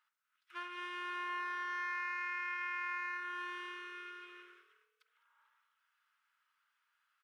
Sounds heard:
wind instrument and woodwind instrument, musical instrument, music